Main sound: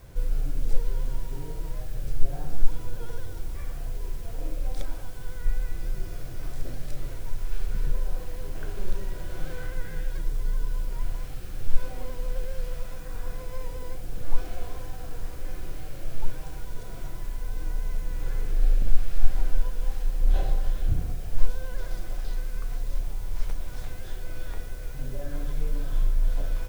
mosquito